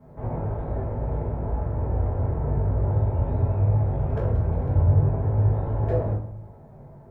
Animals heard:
American Robin, Eastern Towhee